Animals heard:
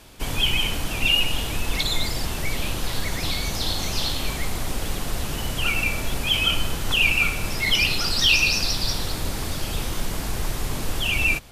American Robin, Ovenbird, Red-eyed Vireo, Yellow-rumped Warbler